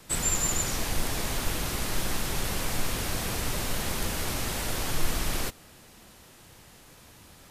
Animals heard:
Golden-crowned Kinglet